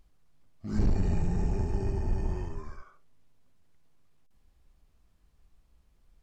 Deep Monster Roar 2
A deep roar a monster would make.